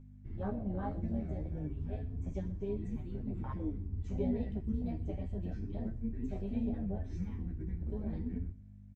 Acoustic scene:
bus